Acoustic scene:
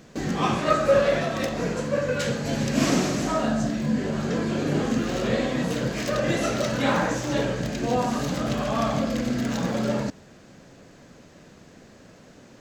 crowded indoor